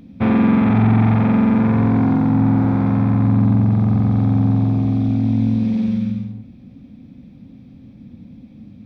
short guitar transitions one note distorted
Recorded with Epiphone sheraton II pro into a Mixpre 6 via DI box, cleaned up and effects added.